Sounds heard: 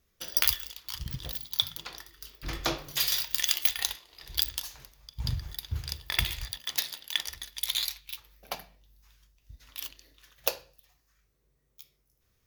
door open close, footsteps, keychain, light switch